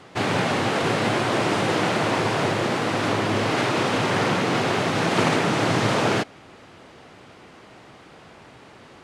Ocean waves recorded from about 250 feet up. Because of the distance, the sound is as much about white noise as waves.